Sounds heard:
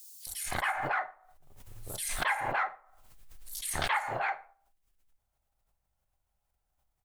bark, dog, domestic animals and pets, animal